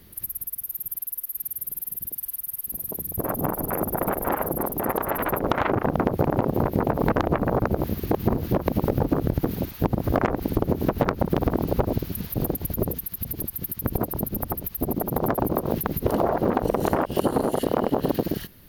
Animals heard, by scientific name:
Anabrus simplex